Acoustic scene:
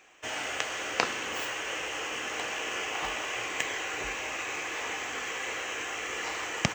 subway